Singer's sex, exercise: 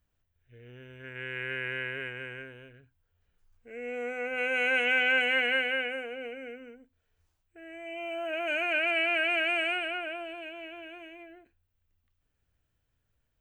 male, long tones